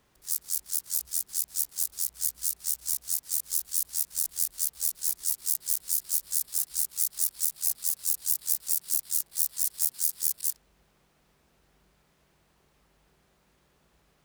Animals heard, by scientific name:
Chorthippus vagans